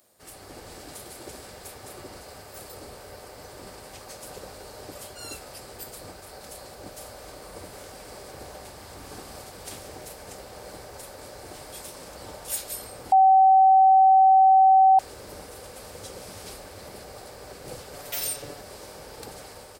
night passenger wagon 4
Ride in the passenger wagon at night. Conductor clank dishes. Creaking door.
Recorded 30-03-2013.
XY-stereo.
Tascam DR-40, deadcat
train, night, conductor, passenger-wagon, passenger, wagon, railway, rumble, travel, trip, dishes, clank, noise